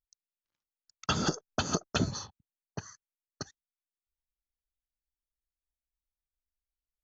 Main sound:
cough